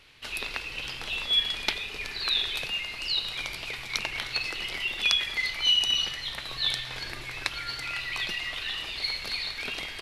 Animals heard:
Apapane, Iiwi, Red-billed Leiothrix